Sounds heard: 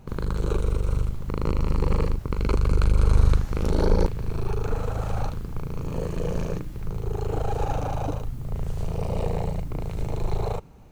purr, cat, domestic animals and pets, animal